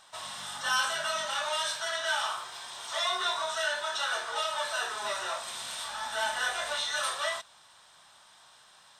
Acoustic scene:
crowded indoor